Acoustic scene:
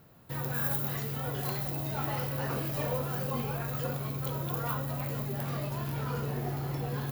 restaurant